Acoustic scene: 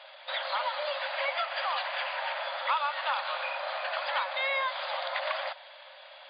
park